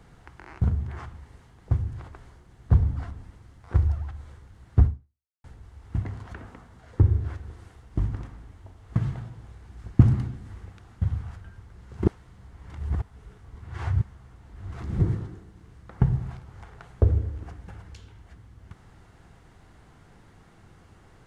Walking Footsteps on Carpet
carpet, Footsteps, corridor, long, a